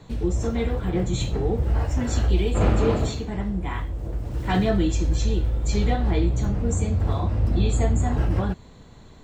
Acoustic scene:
bus